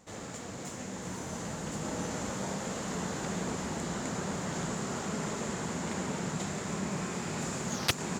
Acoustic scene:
subway station